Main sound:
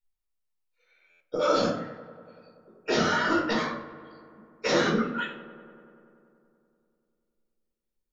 cough